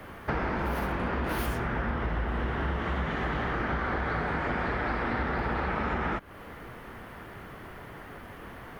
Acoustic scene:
street